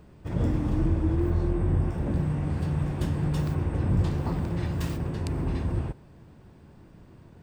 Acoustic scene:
bus